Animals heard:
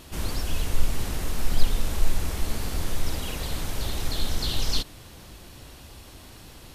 Ovenbird, Red-eyed Vireo